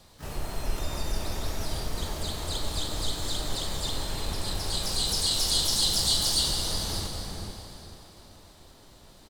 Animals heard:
American Robin, Black-capped Chickadee, Black-throated Green Warbler, Chestnut-sided Warbler, Ovenbird